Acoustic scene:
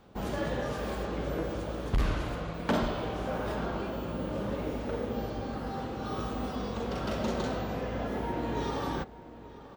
cafe